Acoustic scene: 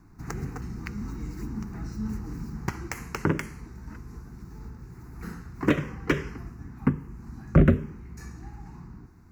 restaurant